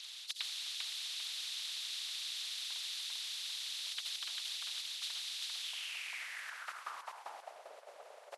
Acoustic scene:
kitchen